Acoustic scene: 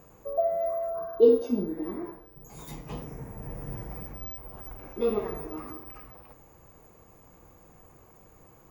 elevator